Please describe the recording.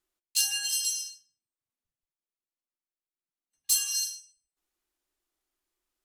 42 Wrench on concrete floor, indoor. 5 impacts
Dropping a 42 wrench on a concrete floor.
RAW file
Recorder: Zoom H6 with XY capsuel